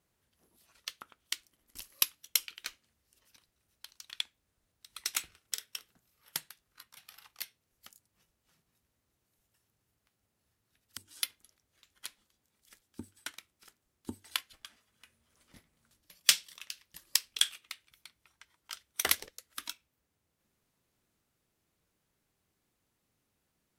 white cane 3
I am assembling and Disassembling my white cane. It consists of five little ovens which needs to be put together when I want to use it.
assembling, blind, oven, white-cane